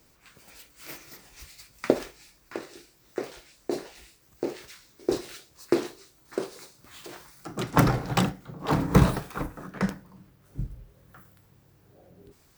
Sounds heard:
footsteps, window open close